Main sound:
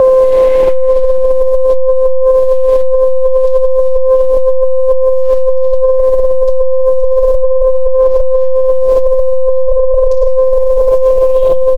mosquito